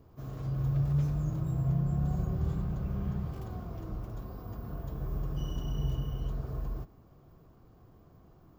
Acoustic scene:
bus